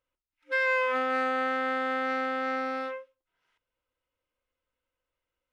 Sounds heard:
wind instrument and woodwind instrument, musical instrument, music